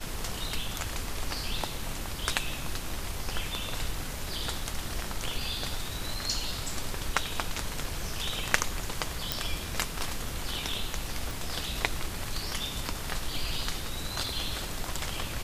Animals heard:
Eastern Wood pewee, Red-eyed Vireo